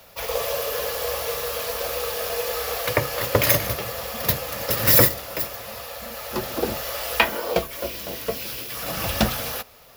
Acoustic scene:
kitchen